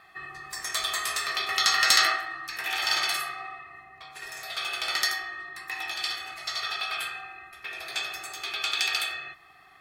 sonicsnaps LBFR Bhaar,Estella
Here are the recordings after a hunting sounds made in all the school. It's a metal barrier
Binquenais, La, Rennes